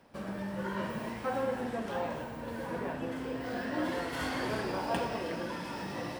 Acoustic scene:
cafe